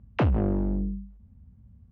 I'm not the best at hardcore kick drums mainly looking for feed back, i shall uploads ones i'm happy with
This one is a bit more hardstyle i guess not a massive fan of the genre so you'll probably make better use than me
Recipe
Rob Papen Raw Kick
bass, bassdrum, distorted, distortion, gabber, hard, hardcore, hardstyle, kick, kickdrum